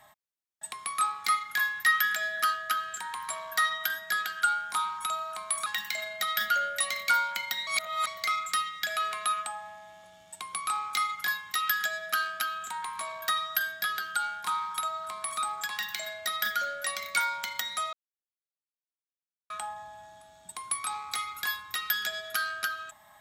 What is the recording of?
The sound of a 3 year old wind up toy, 7" high, a merry-go-round carousel with flying horses rotating while the music plays.